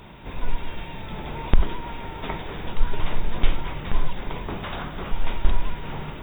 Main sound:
mosquito